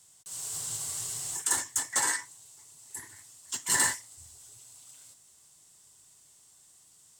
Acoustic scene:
kitchen